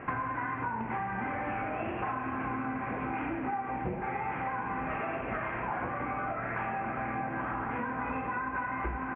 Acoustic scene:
cafe